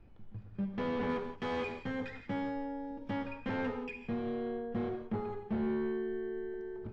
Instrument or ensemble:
acoustic guitar